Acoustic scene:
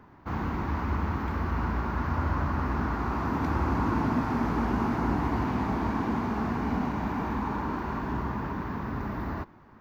street